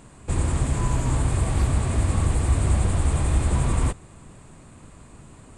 Sounds of the city and suburbs recorded with Olympus DS-40 with Sony ECMDS70P. Tri-rail train passing through intersection in the morning.